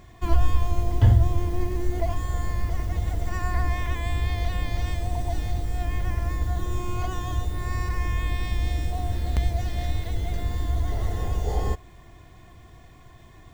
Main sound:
mosquito